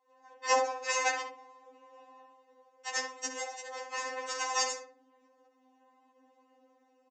Alluminium Parts Moving
Sounds of few alluminium cuts moving
Please check up my commercial portfolio.
Your visits and listens will cheer me up!
Thank you.
alluminium, box, cuts, field-recording, fields, metal, moving, parts, real